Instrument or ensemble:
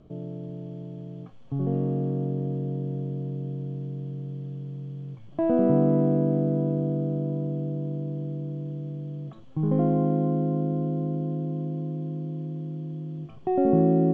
electric guitar